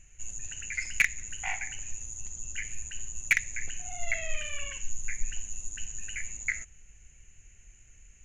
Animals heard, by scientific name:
Boana raniceps, Dendropsophus minutus, Leptodactylus podicipinus, Physalaemus albonotatus